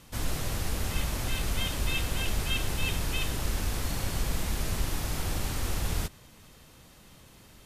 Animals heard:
Red-breasted Nuthatch